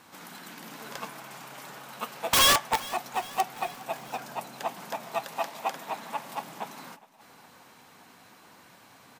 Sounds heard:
chicken and rooster, fowl, livestock and farm animals and working animals, animal